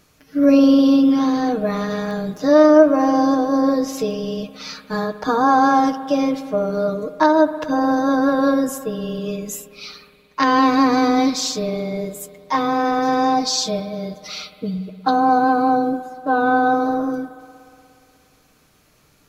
Singing kid
sing, kid